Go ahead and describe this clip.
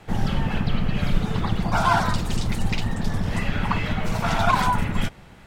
Luang Prabang Morning
City, East, Laos, Luang, Morning, Prabang, South